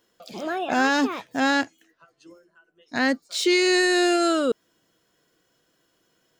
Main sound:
sneeze